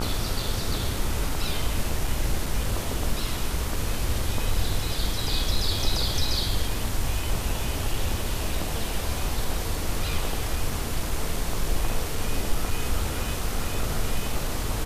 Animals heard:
Ovenbird, Red-breasted Nuthatch, Yellow-bellied Sapsucker